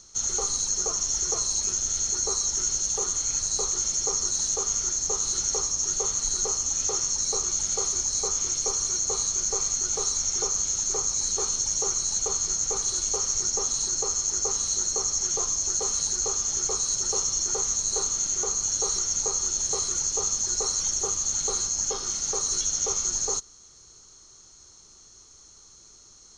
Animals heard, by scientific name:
Boana faber, Leptodactylus notoaktites